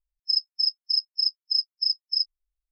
Cricket - Grillo
Cricket at night.